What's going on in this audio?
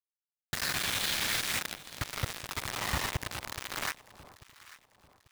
recording of shaving foam3. A sound that can let multiple associations arise when listening.